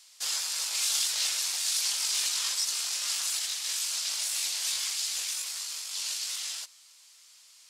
Electricity, Arcs, Sparks, long.
sparks, spark, buzz, electricity, electric